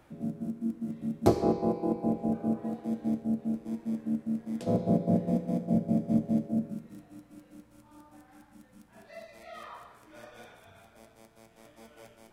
Spring in workshop
The sound is heavily processed, as it's being played through another student's system. You can also hear people in the workshop talking and laughing. Recorded April 24, 2013 using a Zoom H2.